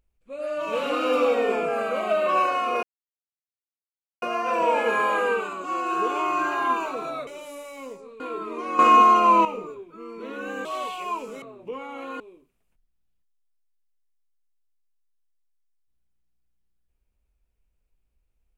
Crowd Booing 3
audience, crowd-boo, people